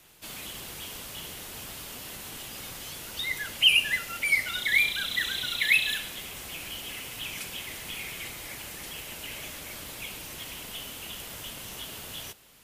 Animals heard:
Gray Apalis